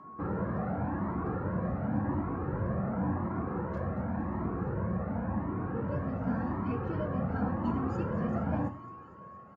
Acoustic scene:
car